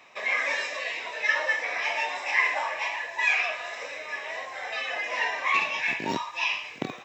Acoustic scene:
crowded indoor